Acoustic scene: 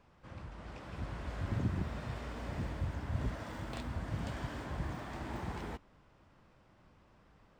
street